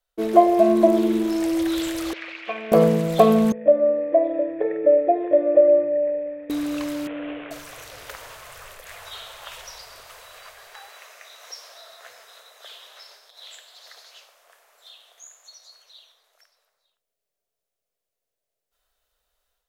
Oriental Garden Intro
An oriental intro track with the sound of birds, water, and music from a shamisen.
shamisen, nature, garden, oriental, birds, meditation, music, calm